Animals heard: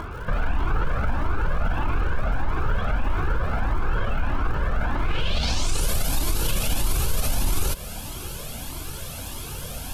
Red-eyed Vireo